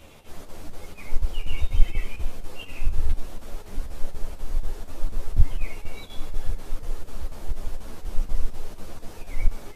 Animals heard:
American Robin, Wood Thrush